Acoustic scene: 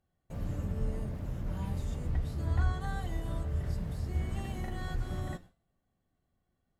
car